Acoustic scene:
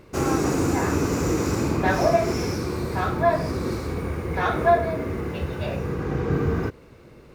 subway